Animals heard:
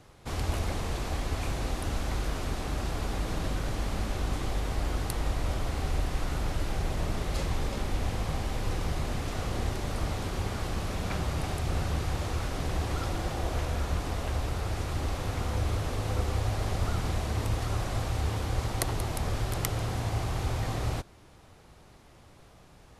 American Crow